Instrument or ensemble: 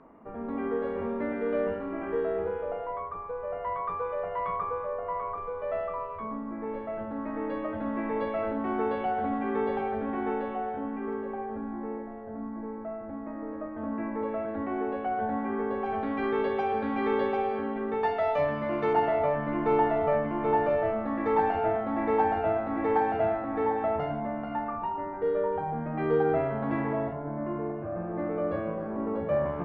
solo piano